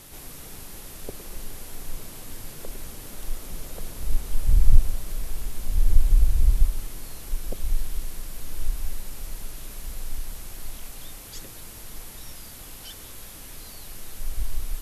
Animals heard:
Hawaii Amakihi